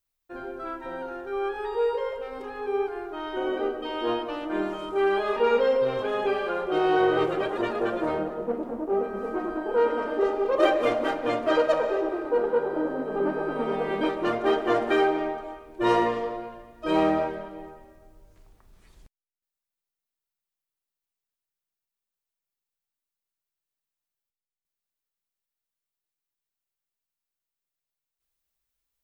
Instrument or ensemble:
wind octet